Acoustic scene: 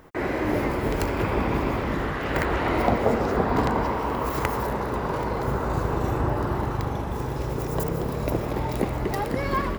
residential area